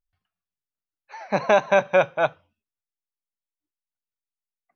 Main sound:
laughter